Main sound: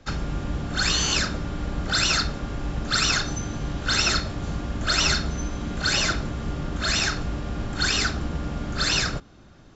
slide rail